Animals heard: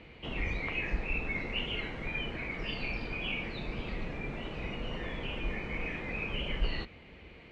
Red-billed Leiothrix